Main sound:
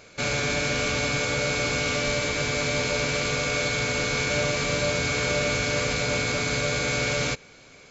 pump